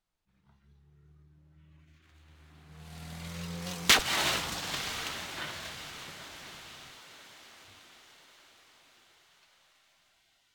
Car Crash M-S
Actual Mid-Side recording, of an actual Peugeot 406 hitting an actual Ford KA.
Exterior, M-S decoded to stereo.
Sehnheiser MKH418 > Sound Devices 788t